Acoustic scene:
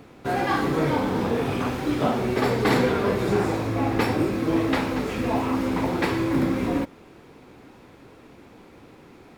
crowded indoor